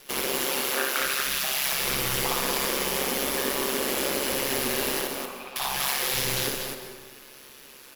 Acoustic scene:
restroom